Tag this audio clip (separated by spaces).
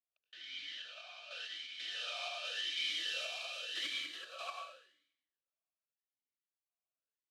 metal cymbal fx echo reverse